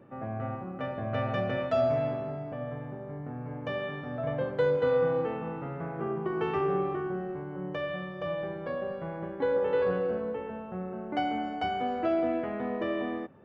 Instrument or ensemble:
solo piano